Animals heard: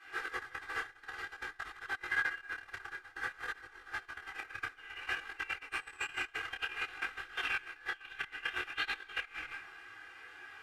American Robin, Scarlet Tanager, Wood Thrush